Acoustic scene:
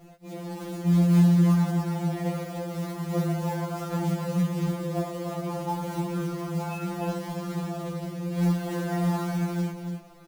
restaurant